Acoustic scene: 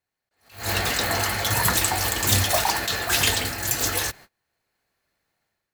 kitchen